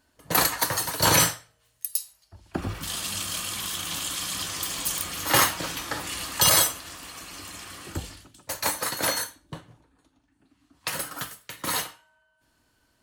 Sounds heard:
cutlery dishes, running water, wardrobe drawer open close